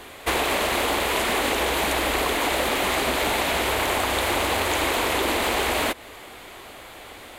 The River Tay emerges from Loch Tay
at Kenmore, and flows from there to Perth which, in historical times,
was the lowest bridging point of the river. Below Perth the river
becomes tidal and enters the Firth of Tay. This bit was recorded near Kenmore in October 2007 with the Soundman OKM II microphone and a Sharp Minidisk recorder.